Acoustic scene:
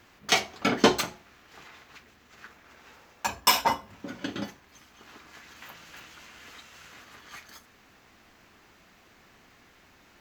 kitchen